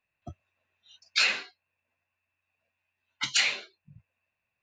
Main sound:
sneeze